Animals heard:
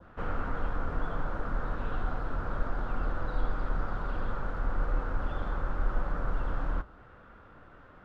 Ovenbird, Red-eyed Vireo